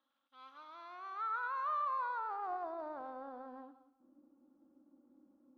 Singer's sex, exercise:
female, scales